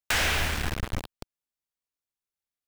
Concrete Entrance Tunnel 3
This is a free recording of the entrance tunnel to the subway station in masmo :)